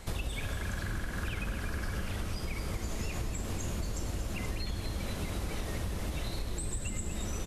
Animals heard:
Black-capped Chickadee, Gray Catbird, unidentified bird